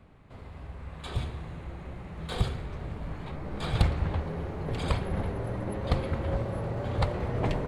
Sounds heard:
hammer, tools